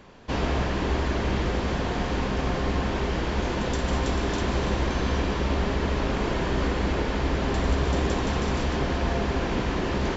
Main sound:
fan